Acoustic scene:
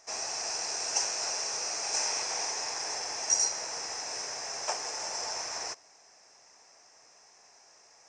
street